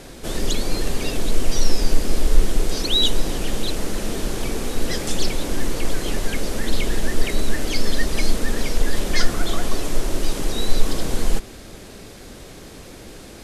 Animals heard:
Hawaii Amakihi, Northern Cardinal